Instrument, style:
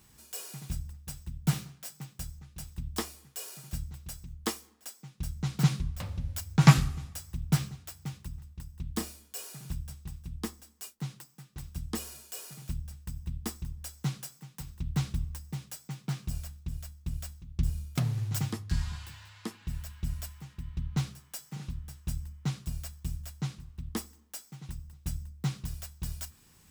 drum kit, funk